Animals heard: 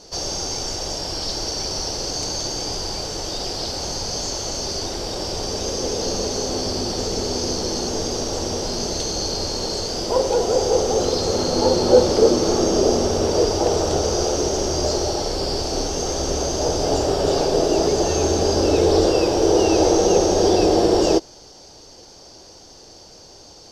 Brown Jay